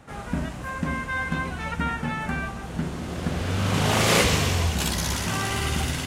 A musician, trumpet and drums in streets of Mexico City